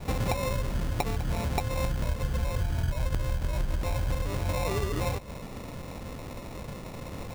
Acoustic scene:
car